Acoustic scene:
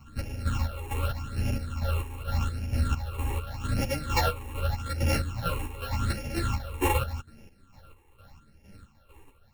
car